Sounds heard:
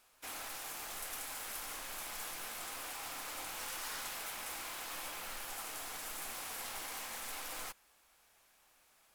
bathtub (filling or washing), domestic sounds and home sounds